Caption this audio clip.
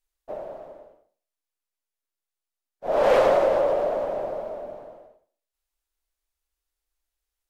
f Synth Wind Whoosh 6
Wind whooshes whoosh swoosh Gust
Gust, swoosh, whoosh, whooshes, Wind